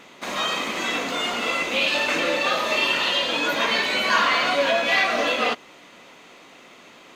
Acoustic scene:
cafe